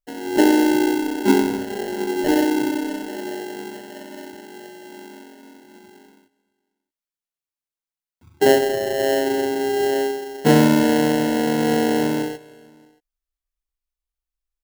"Formatted for use in the Make Noise Morphagene. A piano which belonged to my great grandmother. This is from 1873 and sounds unbelievably lovely. Recorded with a dynamic mic going into a Doepfer A-119 and recorded by the Morphagene."
Note: we have re-formatted this sound to prevent distortion. The higher quality file will be here once it passes moderation:
field-recording, morphagene, mgreel, mylarmelodies, vintage-instrument, piano